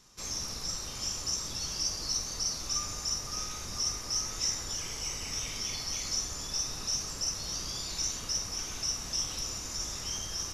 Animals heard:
Black-throated Antbird, Bluish-fronted Jacamar, Undulated Tinamou, White-winged Becard, unidentified bird